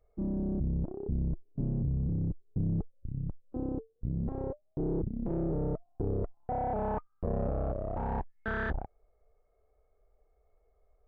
This sample was created using a Moog Sub Phatty and recorded into Ableton Live.
additive, digital, distorted, distortion, effect, fx, modulation, noise, sfx, sound-design, synth, synthesis